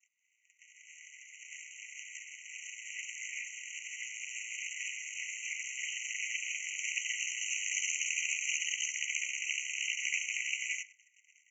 Low Airplane Fly By
A real FW-190 performing a low-altitude flyby next to the camera. Recorded at Flying Legends Airshow, edited in Audacity for removal of background noise.